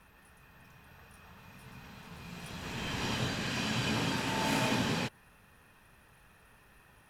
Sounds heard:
train, rail transport, vehicle